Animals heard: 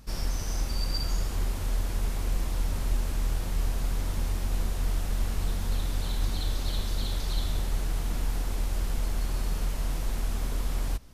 Black-throated Green Warbler, Ovenbird